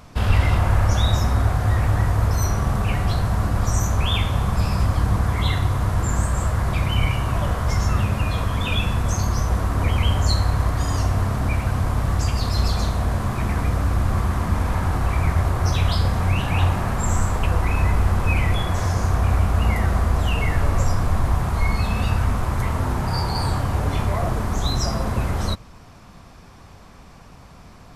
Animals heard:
Gray Catbird